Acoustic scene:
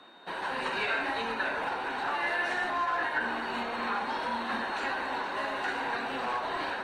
cafe